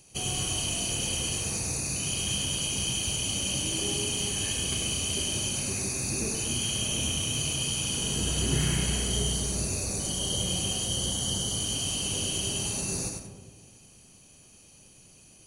City atmo at night in Siem Reap / Cambodia,
Crickets, distant traffic, distant voices
Fly close to Mics: 47s
Motorbike passing: 2m48s
Goose (or Duck): 3m34s
Plane passing over: 4m25s
Date / Time: 2017, Jan. 02 / 23h27m